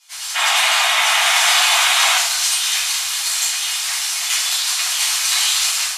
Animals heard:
Red-eyed Vireo